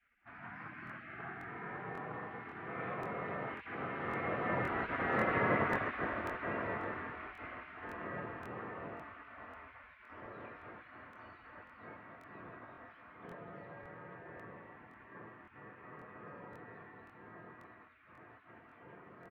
Siren ambience Manoa valley
Honolulu, Hawaii. Siren ambience in Manoa valley. Thursday October 1, 2015. You can hear a DSA and 2 Thunderbolt 1000T's.
1000AT, 1000BT, Civil, Defense, DSA, Siren, Thunderbolt